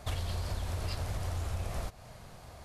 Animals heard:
Common Yellowthroat, Red-winged Blackbird